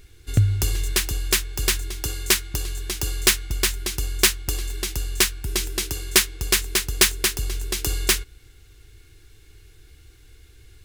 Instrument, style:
drum kit, afrocuban